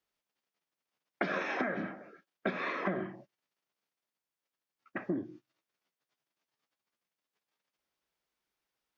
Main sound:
cough